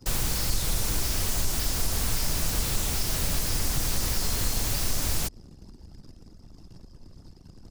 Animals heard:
Black-throated Green Warbler